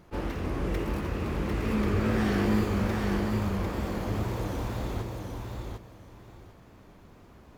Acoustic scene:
street